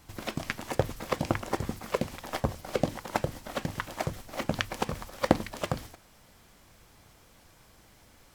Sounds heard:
run